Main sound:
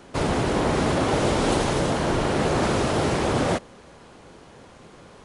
wind